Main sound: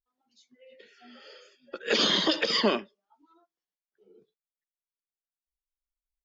cough